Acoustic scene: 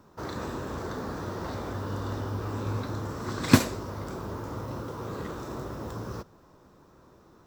park